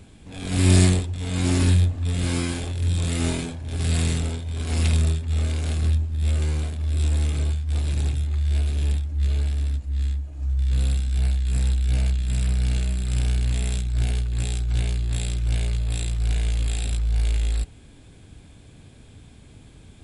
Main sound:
singing